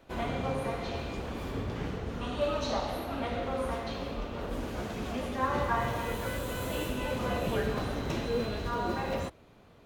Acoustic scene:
subway station